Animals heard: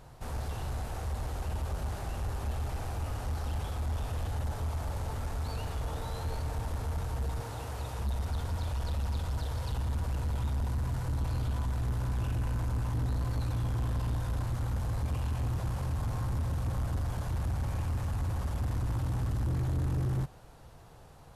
Eastern Wood-Pewee, Ovenbird